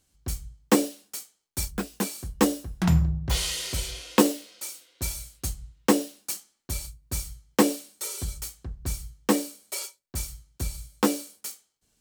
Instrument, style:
drum kit, rock